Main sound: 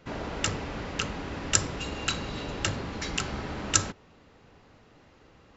valve